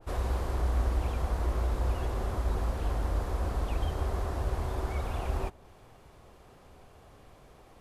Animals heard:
Red-eyed Vireo